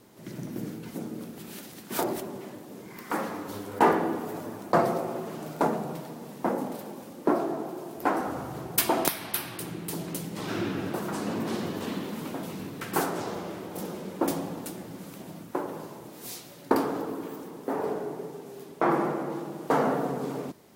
Gormley model sculpture
The sound of footsteps while walking inside Anthony Gormley's metal sculpture at the White Cube gallery in London, with the last few seconds recorded while walking on the concrete floor of the galley after coming out of the sculpture. The sound echoes inside the metal sculpture and sound from other people can be heard at the beginning.
echoe, metal, footsteps